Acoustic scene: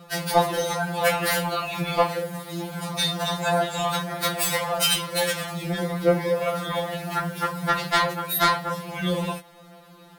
restaurant